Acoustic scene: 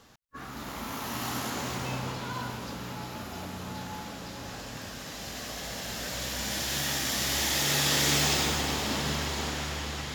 street